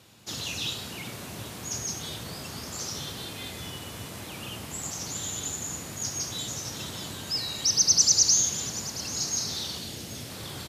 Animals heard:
Black-capped Chickadee, Black-throated Blue Warbler, Ovenbird, Red-eyed Vireo, Wood Thrush